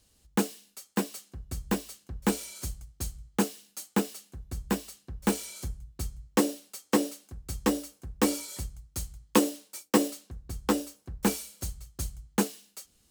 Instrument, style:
drum kit, funk